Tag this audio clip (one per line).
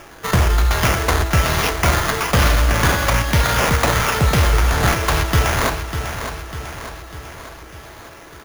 battle
gamedeveloping
games
gaming
indiegamedev
music
music-loop
victory
videogames
war